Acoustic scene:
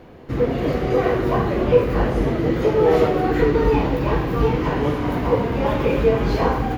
subway station